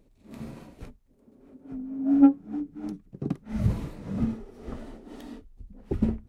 Squeaky drawer
squeek, drawer, squeak, open, wooden, Squeaky, wood, close, opening